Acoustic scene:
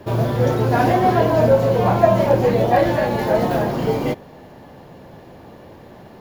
crowded indoor